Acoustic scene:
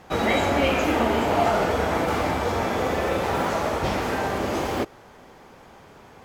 subway station